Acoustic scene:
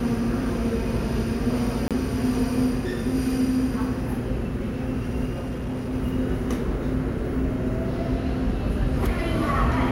subway station